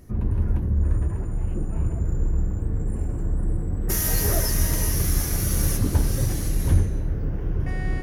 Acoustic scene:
bus